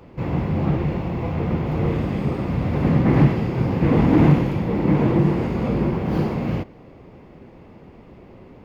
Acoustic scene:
subway